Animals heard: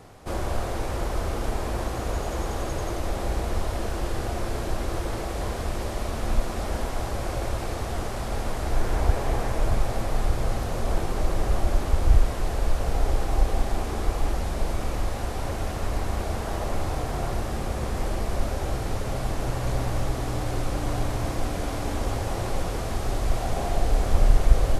Downy Woodpecker